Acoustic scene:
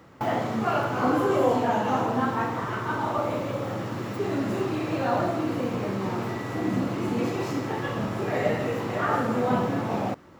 crowded indoor